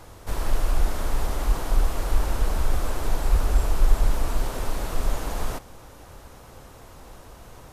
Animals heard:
Golden-crowned Kinglet